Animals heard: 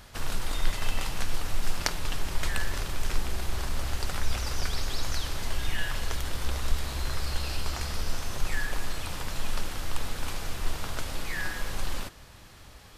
Black-throated Blue Warbler, Chestnut-sided Warbler, Veery, Wood Thrush